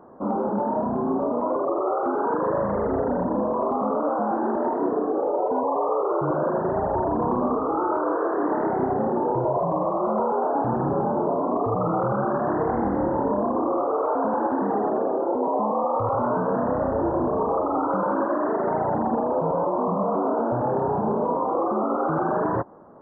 It's a sound That I created with a patch I made in pure-data (My first patch btw). Completely random frequencies in completely random space imaging. Merge with au "FM" sound where the index modulation change randomly, the carrier tone and the modular tone also change randomly. I applied a random delay.... So Random Random!